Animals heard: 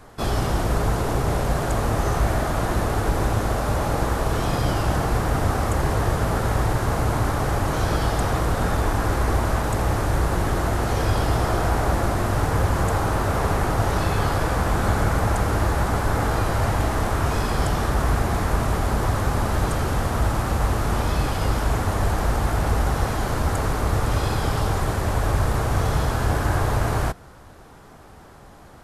Gray Catbird